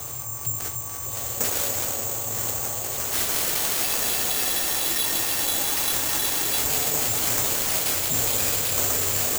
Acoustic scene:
kitchen